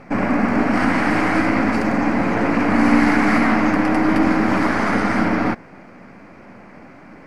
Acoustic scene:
bus